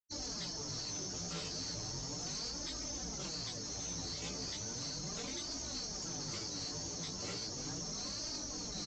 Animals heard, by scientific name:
Leptodactylus latrans